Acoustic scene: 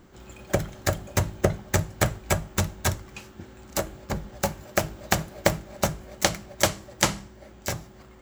kitchen